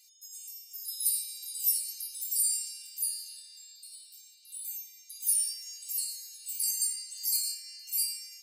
Meinl 12 bar chimes swishing randomly.
16 bit 44.1Hz